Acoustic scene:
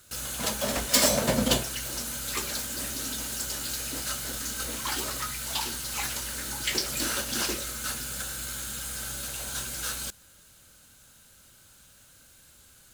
kitchen